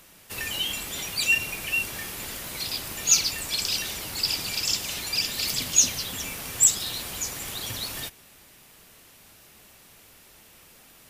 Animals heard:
Speckled Mousebird, White-browed Sparrow-Weaver